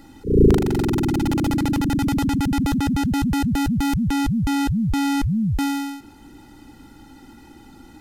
Dropping and buzzing
8-bit, 8bit, arcade, chip, chippy, decimated, game, lo-fi, noise, retro, video-game